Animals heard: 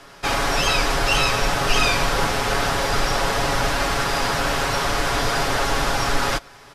Brown Jay